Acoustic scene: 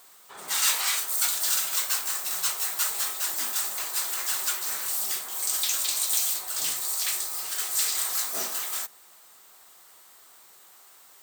restroom